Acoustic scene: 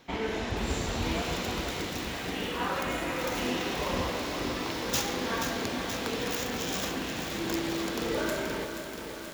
subway station